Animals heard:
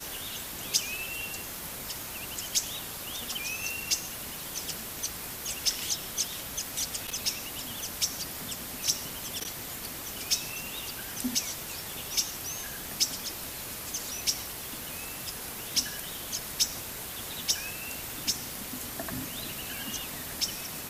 Blue-naped Mousebird, Green-winged Pytilia